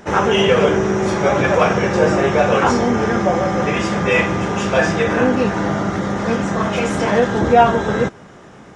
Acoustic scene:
subway